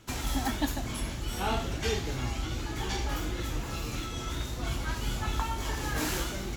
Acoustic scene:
restaurant